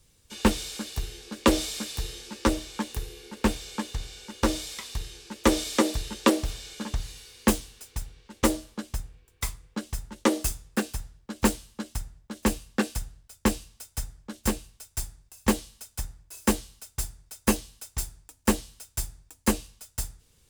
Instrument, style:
drum kit, rock